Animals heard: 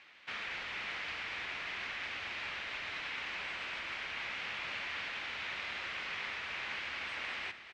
Golden-crowned Kinglet, Mountain Chickadee